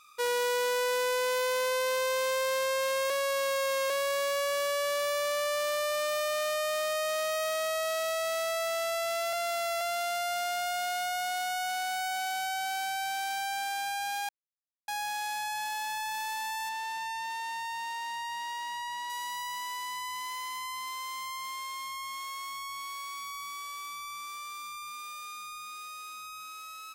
audacity, chirps and delay